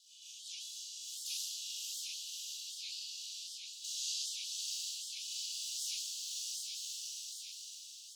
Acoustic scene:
crowded indoor